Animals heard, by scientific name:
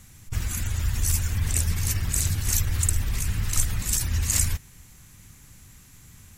Chorthippus brunneus